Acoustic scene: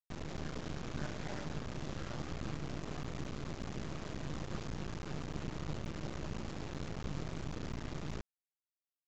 subway